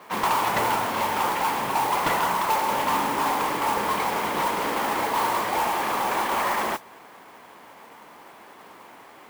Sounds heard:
livestock and farm animals and working animals, animal